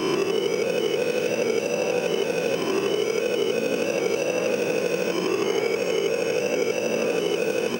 ZX Spectrum Music
Some classical piece in an awful variation.
game, game-music